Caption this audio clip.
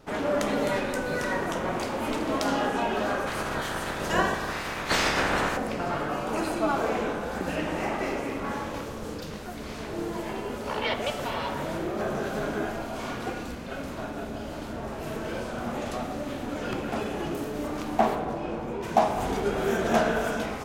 crowd medium large room small airport Nunavik echo1
crowd int medium large room small airport Nunavik echo1
Nunavik, large, crowd, airport, small, medium, int